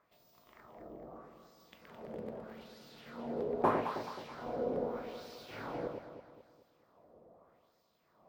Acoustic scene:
elevator